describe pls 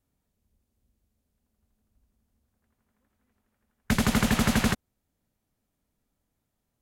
Konekivääri, sarjatuli, ampuminen / A machine gun with an accelerator, Russian Maxim, shooting, sustained fire, variable distances
Venäläinen kk Maxim. Sarjatulta kiihdyttäjän kanssa, kaikua. Viimeiset sarjat kauempana.
Paikka/Place: Suomi / Finland / Hämeenlinna, Hätilä
Aika/Date: 01.11.1984
Ammunta, Ampuminen, Ase, Aseet, Field-Recording, Finland, Finnish-Broadcasting-Company, Firing, Gun, Gunshot, Konetuliase, Laukaukset, Laukaus, Shooting, Shot, Soundfx, Suomi, Sustained-fire, Tehosteet, Weapon, Yle, Yleisradio